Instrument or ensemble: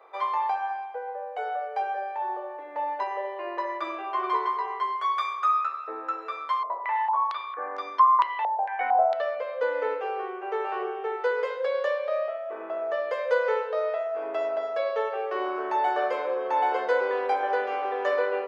solo piano